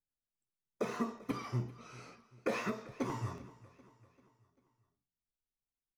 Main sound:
cough